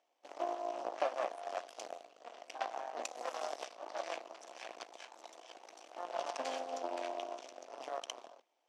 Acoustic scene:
restaurant